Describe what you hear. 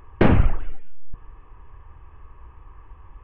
Techno/industrial drum sample, created with psindustrializer (physical modeling drum synth) in 2003.
drum, metal, synthetic